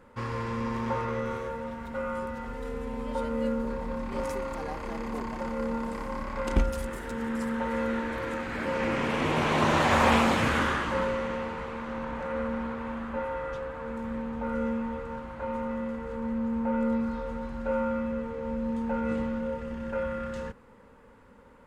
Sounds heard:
bell ringing, footsteps